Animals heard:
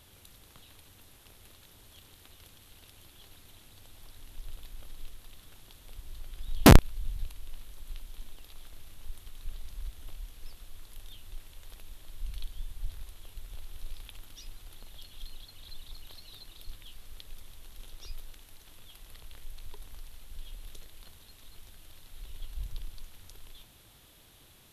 Hawaii Amakihi